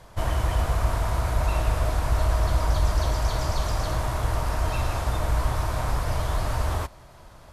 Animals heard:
Gray Catbird, Northern Cardinal, Ovenbird